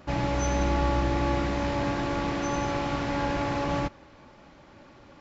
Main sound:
fan